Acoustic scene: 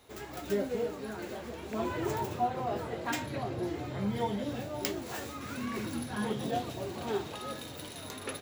park